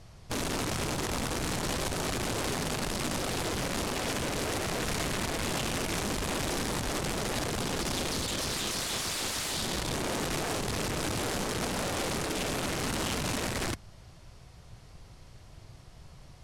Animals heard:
Northern Cardinal, Ovenbird